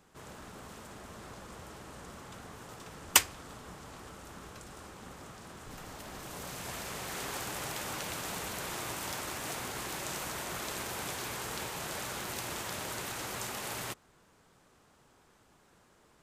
Out into the Rain then back inside
Was trying to do some audio work when a storm blew in. So I stretched the cord out the door and caught it on a whim. Enjoy!
rain, inside, outside